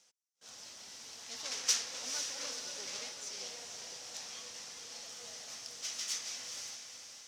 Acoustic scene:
cafe